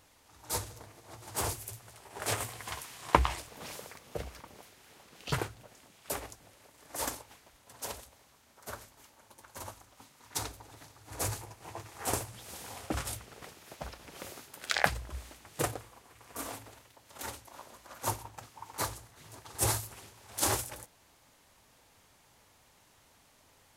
Marching off
MS stereo direct to ProTools with 2 AKG 414 mics, focusrite pre-amps. Walking with boots on gravel around the mics and then off into the night. January in Provence - peculiar ambiance
crunch, feet, disappear, marching, night, distance, provence, gravel